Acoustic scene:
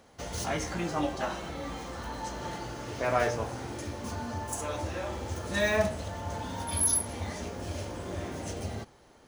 elevator